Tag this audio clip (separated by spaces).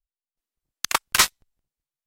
ar-15 carbon chamber fiber one